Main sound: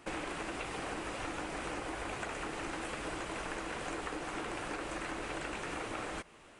rain